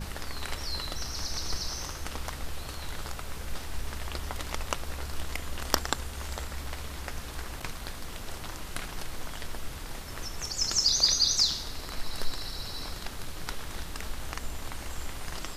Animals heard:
Black-throated Blue Warbler, Blackburnian Warbler, Chestnut-sided Warbler, Eastern Wood pewee, Pine Warbler